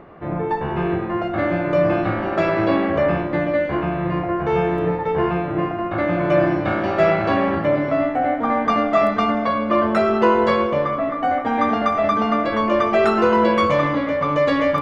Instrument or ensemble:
solo piano